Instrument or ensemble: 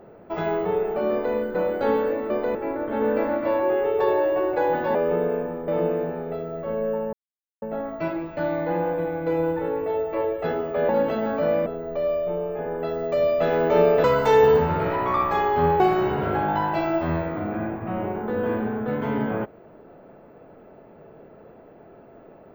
solo piano